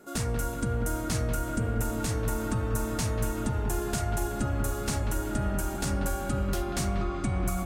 Loop Computer Feeling Good 07
A music loop to be used in fast paced games with tons of action for creating an adrenaline rush and somewhat adaptive musical experience.
game, loop, videogame, Video-Game, gamedeveloping, victory, games, indiegamedev, music-loop, videogames, gaming, gamedev, indiedev, war, music, battle